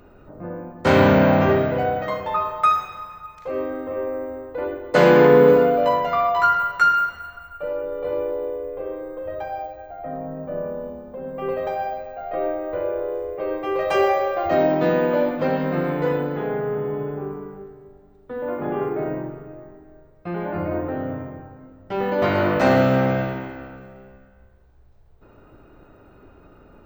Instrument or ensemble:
solo piano